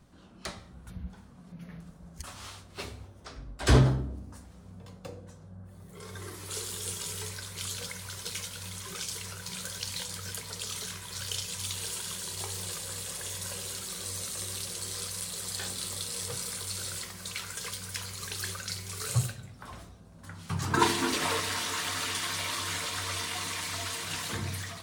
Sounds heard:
door open close, footsteps, running water, toilet flushing